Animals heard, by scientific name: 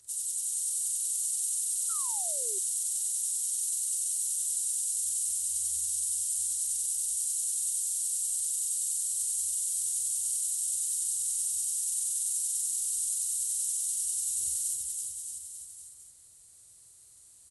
Conocephalus fuscus